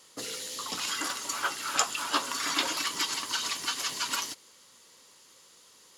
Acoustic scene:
kitchen